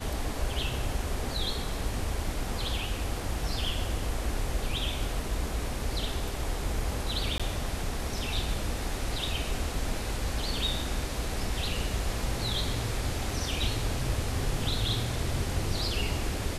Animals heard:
Red-eyed Vireo